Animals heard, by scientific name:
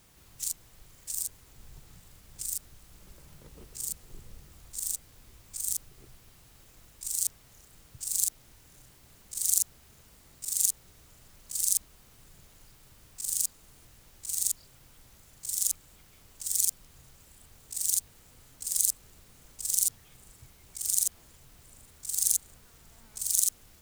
Euchorthippus declivus